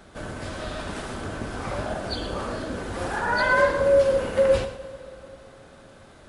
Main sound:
cat meow